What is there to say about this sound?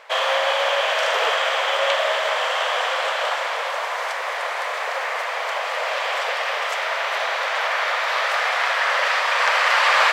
Recording from a road in Copenhagen. Cars and push bikes driving by.
cars-driveing, road, road-in-city, road-noise, traffic